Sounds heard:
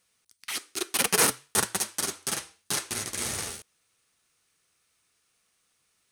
packing tape and duct tape, domestic sounds and home sounds